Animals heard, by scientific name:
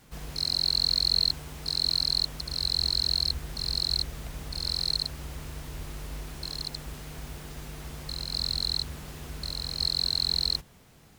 Nemobius sylvestris